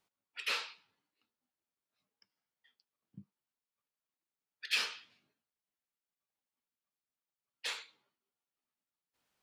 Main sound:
sneeze